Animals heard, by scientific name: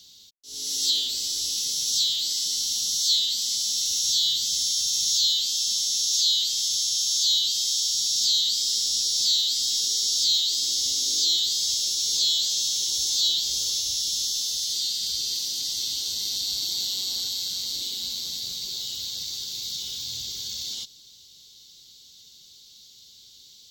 Neotibicen pruinosus